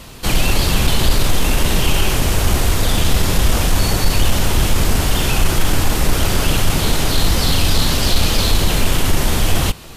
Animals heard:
Black-throated Green Warbler, Ovenbird, Red-eyed Vireo